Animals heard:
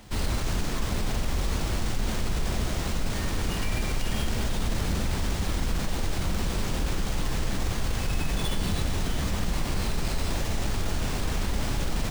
Black-throated Blue Warbler, Hermit Thrush